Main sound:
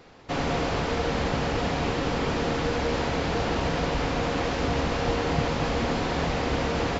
fan